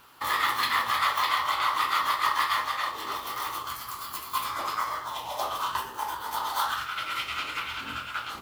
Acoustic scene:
restroom